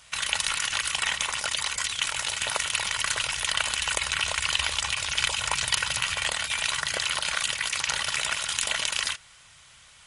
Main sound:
bird chirp